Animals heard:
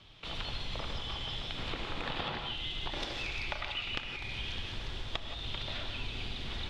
Rose-breasted Grosbeak, Winter Wren